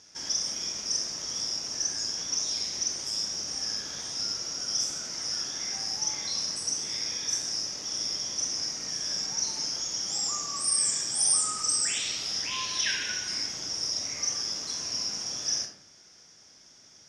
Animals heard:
Gray Antbird, Screaming Piha, White-throated Toucan, unidentified bird